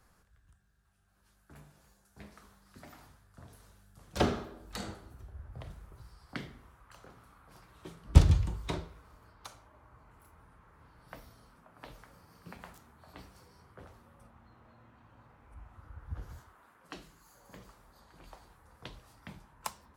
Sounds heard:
door open close, footsteps, light switch